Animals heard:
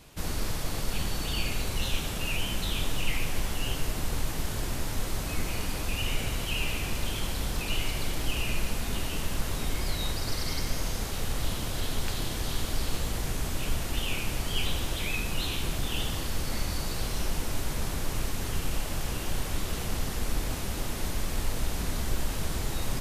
American Robin, Black-throated Blue Warbler, Black-throated Green Warbler, Blue Jay, Ovenbird, Scarlet Tanager